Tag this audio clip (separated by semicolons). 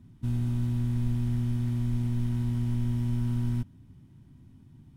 electricity; electric; buzz; light; power; hum